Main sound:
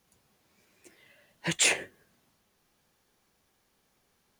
sneeze